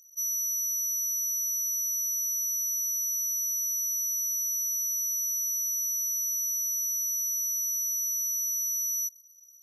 Doepfer A-110-1 VCO Saw - F#8
Sample of the Doepfer A-110-1 sawtooth output.
Captured using a RME Babyface and Cubase.
A-100, analog, electronic, Eurorack, falling-slope, modular, multi-sample, negative, sawtooth, slope, synthesizer, VCO, wave, waveform